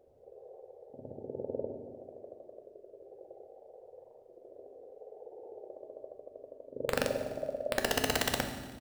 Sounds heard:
frog, wild animals, animal